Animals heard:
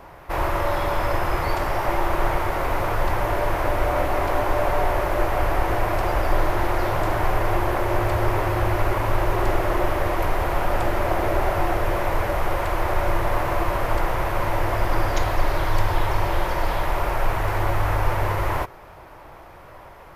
Black-throated Green Warbler, Eastern Chipmunk, Ovenbird